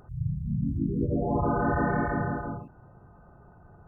Drifting into Dreamland
A dream/flashback sequence
abstract, dream, dreamlike, effect, flashback, FX, imagination, mind, sequence, SFX, sound, weird